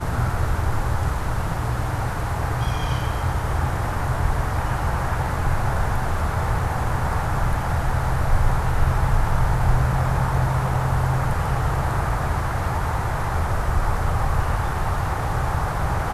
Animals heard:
Blue Jay